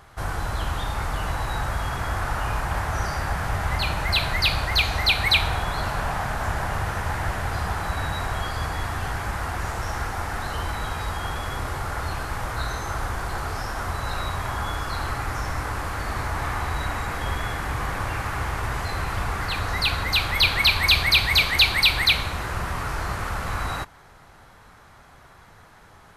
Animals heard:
American Crow, Black-capped Chickadee, Gray Catbird, Northern Cardinal